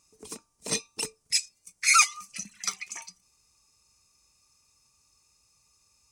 The lid being screwed on a metal drink bottle